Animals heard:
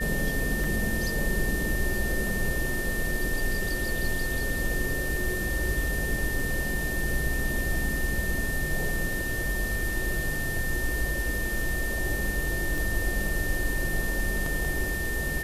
Hawaii Amakihi